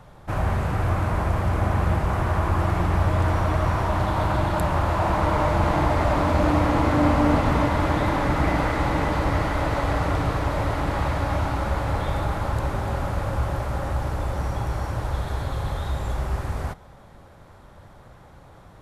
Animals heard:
Eastern Towhee, unidentified bird